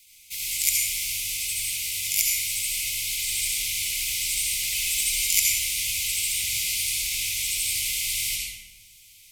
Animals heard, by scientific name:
Tessellana orina